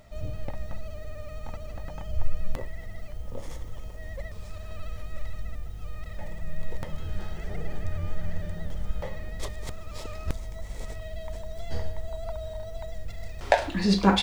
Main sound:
mosquito